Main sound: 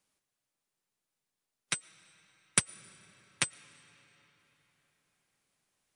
hammer